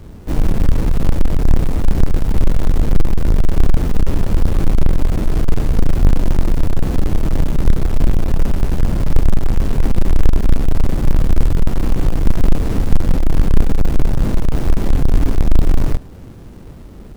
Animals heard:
American Crow